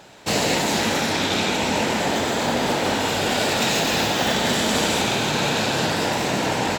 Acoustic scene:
street